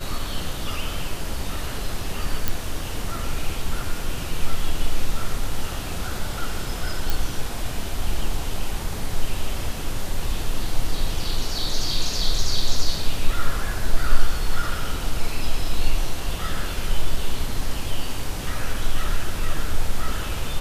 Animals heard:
American Crow, Black-throated Green Warbler, Ovenbird, Red-eyed Vireo, Winter Wren